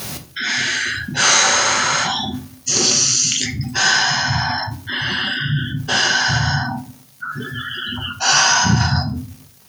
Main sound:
sigh